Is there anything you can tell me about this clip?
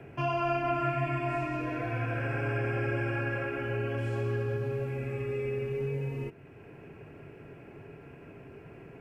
voz na basílica arranjada
reversal a song for a wedding in a church
church, reversal, singing